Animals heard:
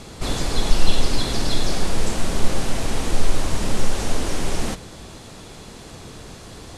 Ovenbird